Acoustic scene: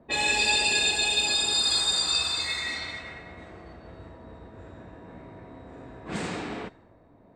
subway station